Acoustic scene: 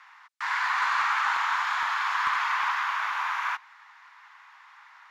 street